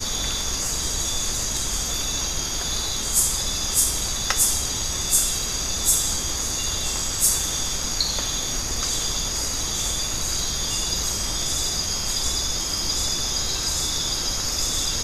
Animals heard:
Amazonian Pygmy-Owl